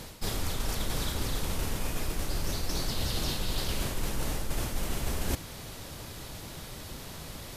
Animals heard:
Northern Waterthrush, Ovenbird